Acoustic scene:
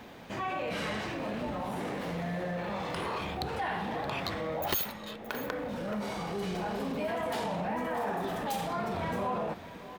restaurant